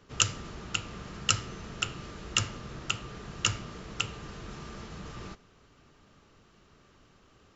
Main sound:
valve